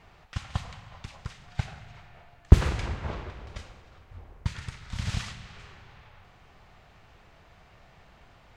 CW Battle endsinVictory
Recorded at a US Civil War re-enactment, Oregon, USA, 2012. Black powder rifles, cannons, almost a full battle. Lots of range. Drum corps, pipes, cries, cavalry charge. Recorded about a football length from the action with a Tascam DR-08.
cannon, cavalry, Civil-War, field-recording, gun, rifle, war